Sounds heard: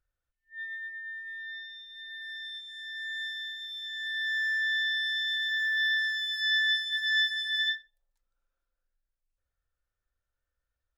wind instrument and woodwind instrument, musical instrument, music